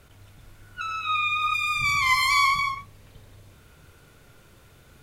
creaky door 5
A creaking wooden door (with metal hinges.) This sound is a fairly short by drawn-out high-pitched creak. Recorded in stereo using a H2n.
closing, Creak, Creaking, Creaky, Door, High-pitched, Hinges, short, Spooky, Stereo, Wooden